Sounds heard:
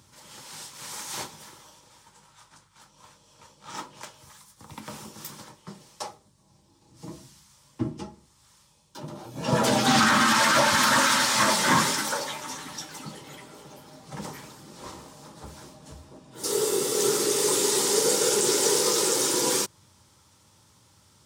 footsteps, running water, toilet flushing